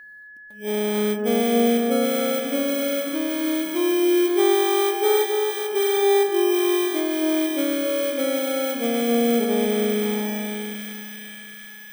Sax Alto - G# Major
Part of the Good-sounds dataset of monophonic instrumental sounds.
instrument::sax_alto
note::G#
good-sounds-id::6863
mode::major
scale, alto, good-sounds, GsharpMajor, neumann-U87, sax